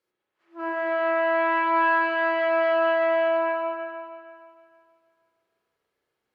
Part of the Good-sounds dataset of monophonic instrumental sounds.
instrument::trumpet
note::E
octave::4
midi note::52
good-sounds-id::2859
E4, good-sounds, multisample, neumann-U87, single-note, trumpet